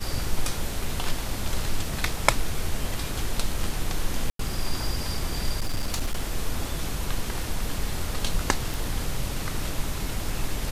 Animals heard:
Dark-eyed Junco